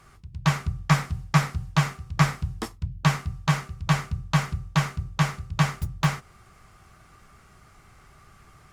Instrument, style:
drum kit, punk